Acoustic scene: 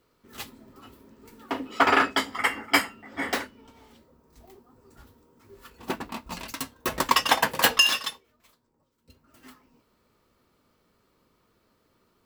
kitchen